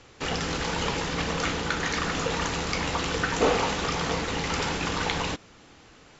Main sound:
pump